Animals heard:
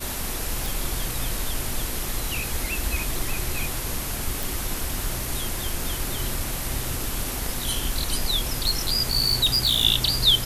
Chinese Hwamei, Eurasian Skylark